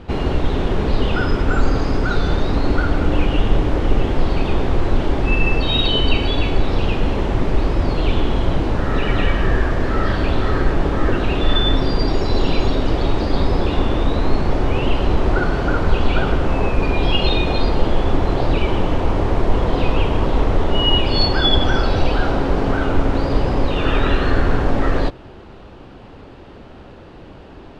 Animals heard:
American Crow, Eastern Wood pewee, Hermit Thrush, Red-eyed Vireo